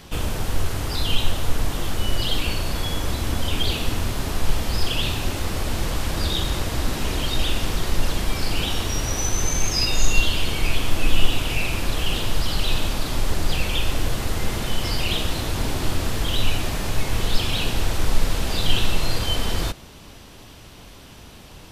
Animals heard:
Black-throated Green Warbler, Hermit Thrush, Ovenbird, Red-eyed Vireo, Scarlet Tanager